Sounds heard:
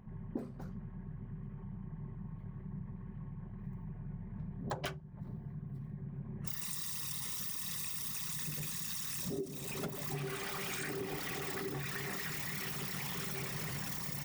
door open close, light switch, running water, toilet flushing